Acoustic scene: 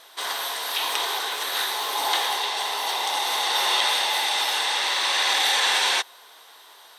subway station